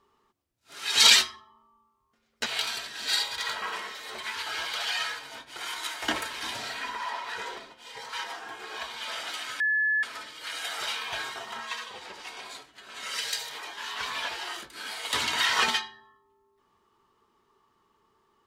Scraping a metal dust pan on different objects. Mono recording from shotgun mic and solid state recorder.
metal, metal-scraping, pan, scraping